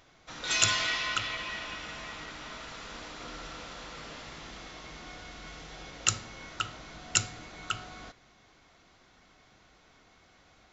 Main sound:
valve